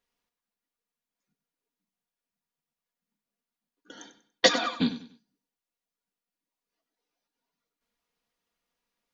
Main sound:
cough